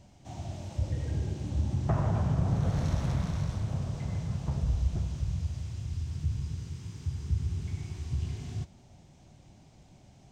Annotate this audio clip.
Atmosphere Bombshelter (Loop)
rumble, background-sound, explosion, war, drop, airplane, steam, atmosphere, drain, atmos, sinister, atmo, bombs, terrifying, noise